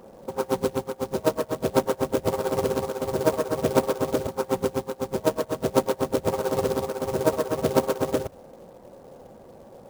ZEF-rastathing 120bpm
A sweet dubby melody, very mental, at 120 bpm on Reaktor.
ambiant, dub, experimental, loop, melody, rythm